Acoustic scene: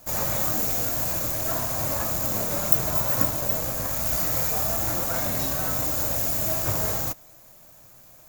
restaurant